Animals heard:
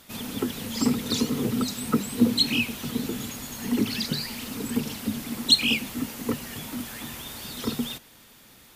Superb Starling